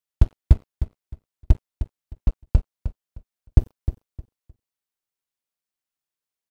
Guitar Kick
Kicking on beat 1, 2+ and 3 with my right hand holding all strings on mute with a touch of reverb.
115bpm
EMG-S, EMG, Strings, Elixir, Acvtive, 115bpm, Electric, EMG-89, Guitar, Scalloped, Washburn, Pickups